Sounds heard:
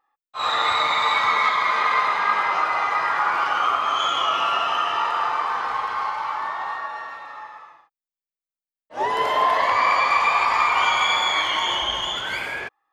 crowd, cheering, human group actions